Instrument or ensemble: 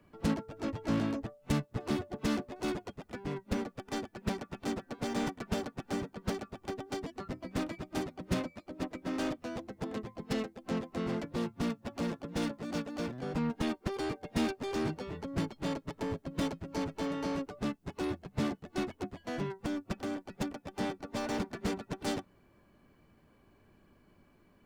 acoustic guitar